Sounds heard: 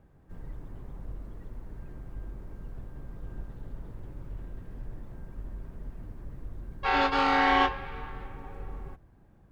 train, rail transport, vehicle